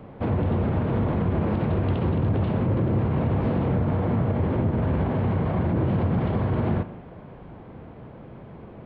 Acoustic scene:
bus